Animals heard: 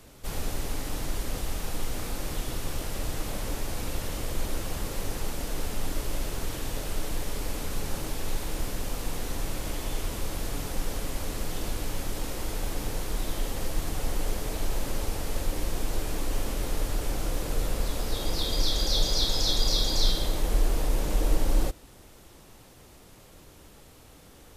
Ovenbird